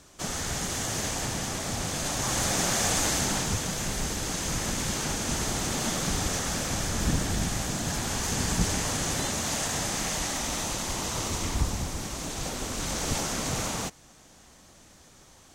Playa del Carmen ocean waves washing up on the beach
The sound of wind and waves hitting the shoreline at Playa del Carmen, Mexico.